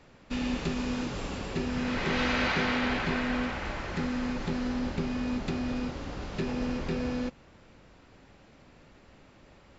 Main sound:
slide rail